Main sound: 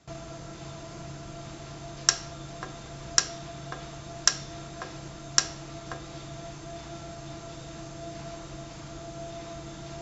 valve